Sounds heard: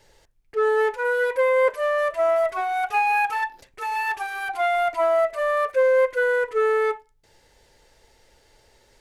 wind instrument and woodwind instrument, musical instrument, music